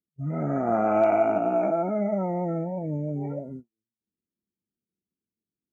zombie pain1
creepy, game, pain, scary, zombie